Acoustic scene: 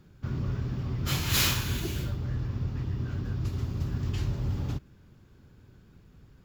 bus